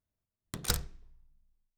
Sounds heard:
slam, door, domestic sounds and home sounds